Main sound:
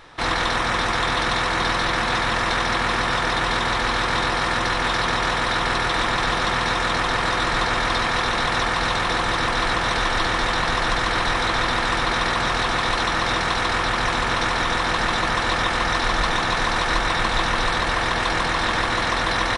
truck